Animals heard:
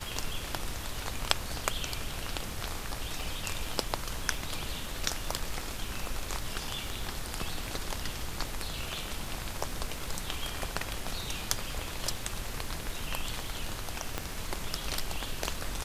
Red-eyed Vireo